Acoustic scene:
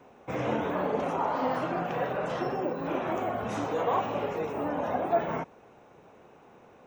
cafe